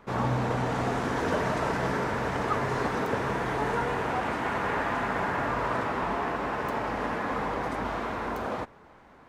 Near Sannullim theater.Traffic very close.
field-recording, Hongdae, Korea, korean, Seoul, street, traffic, voices